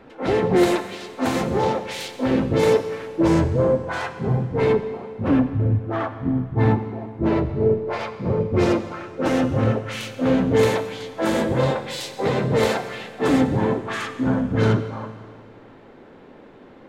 Raven 2b loop
Proof of concept that a musical loop with lots of instruments can still be processed into something very different and usable in a different musical context.
Used luckylittleraven's loop:
Volcano dual filter with various LFOs controlling the frequency of the two filters in series mode.
Since some of the controlling LFOs were very slow I played the original loop twice. I think in this one it cycles through the whole LFO sequence on the filter cutoff frequencies.
Ping-pong delay added for spaciousness...
The cadence of the filter movement gives this loop a slower pace than the original, while the range of the frequency sweep still manages to keep some drama/excitment.
120-bpm, C-major, filter, loop, music, musical, sequenced-filter